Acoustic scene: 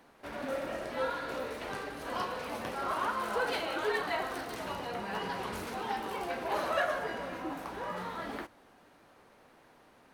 subway station